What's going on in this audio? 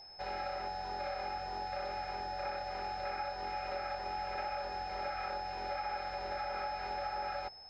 bench grinder draper gm125 v2
Recorded my Dad's bench grinder - idling rather than grinding. the click at the start and end is the power switch. Recorded on ipod touch 3g with blue mikey microphone and FiRe app.
bench, grinder, sound-museum